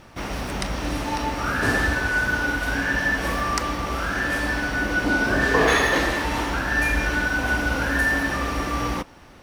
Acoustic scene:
cafe